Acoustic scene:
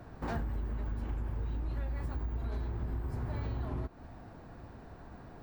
bus